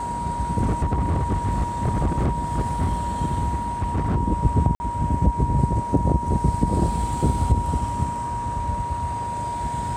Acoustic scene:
street